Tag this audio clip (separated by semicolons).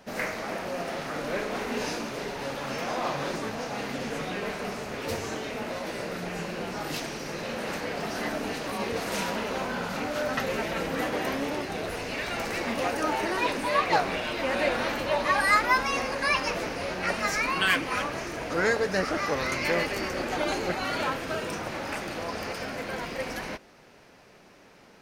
soundwalk; binaural; street-noise; accordion; talk; ambience; city; spanish; field-recording; spring